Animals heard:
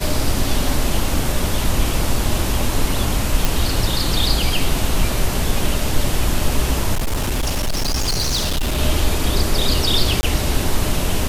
Chestnut-sided Warbler, Mourning Warbler